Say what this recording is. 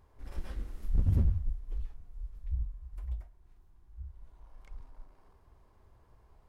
trying to set-up my recorder to use as a mic but got a ton of feedback instead.